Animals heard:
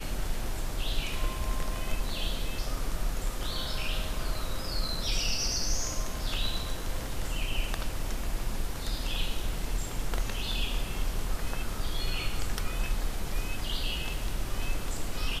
Black-throated Blue Warbler, Red-breasted Nuthatch, Red-eyed Vireo